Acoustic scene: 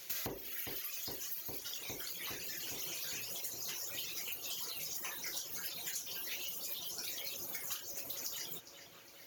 restroom